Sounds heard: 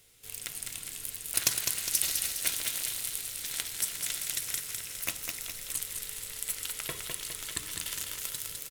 frying (food), domestic sounds and home sounds